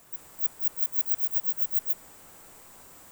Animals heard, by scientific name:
Phaneroptera falcata